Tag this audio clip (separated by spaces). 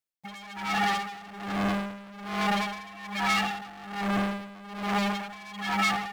mechanism athmosphere wind disturbing sci-fi wierd noise horse feedback sfx sunvox drone strange glitch experimental distorted electronic sound-design abstract procesed soundeffect distortion lo-fi digital fx